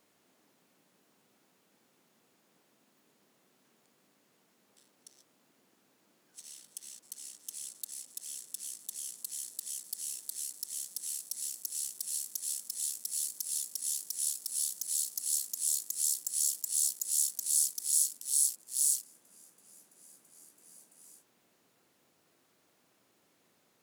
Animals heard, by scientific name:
Chorthippus mollis